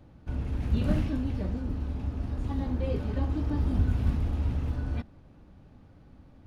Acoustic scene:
bus